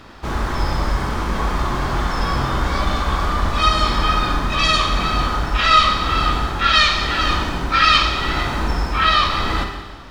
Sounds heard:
gull and seagull, bird, wild animals, animal